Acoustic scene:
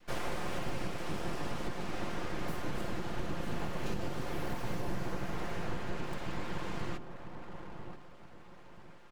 street